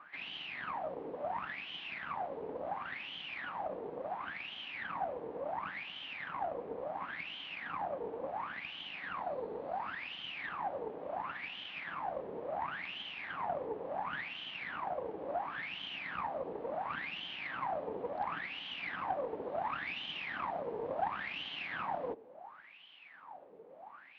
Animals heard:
Black-throated Blue Warbler, Brown Creeper, Winter Wren